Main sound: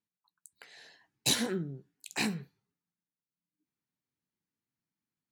throat clearing